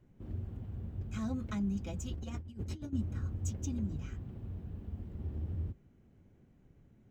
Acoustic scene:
car